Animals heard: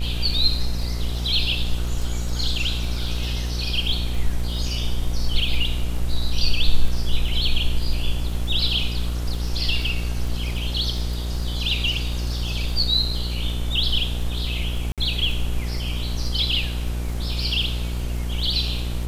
Black-and-white Warbler, Ovenbird, Red-eyed Vireo, Rose-breasted Grosbeak